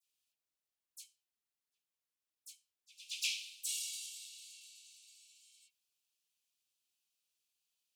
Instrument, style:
drum kit, country